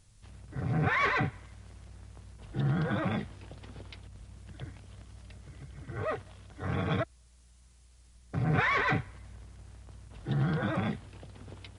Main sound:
horse neigh